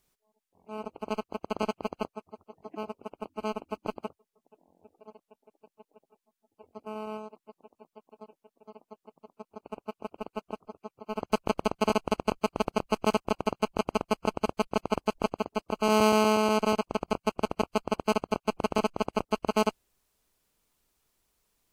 Recorded with a laptop and my cell phone this is the sound you have all heard before. Use it wisely, I suspect it will take off like that richard hung song.
glitch, buzz